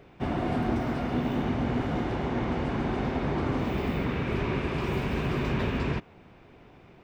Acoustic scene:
subway